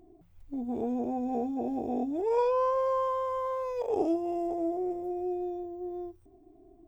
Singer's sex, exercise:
male, long tones